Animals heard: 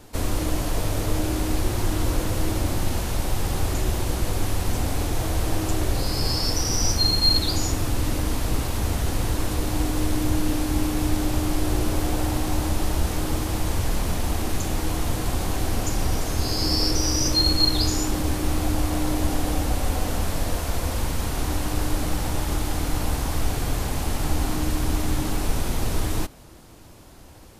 Black-throated Green Warbler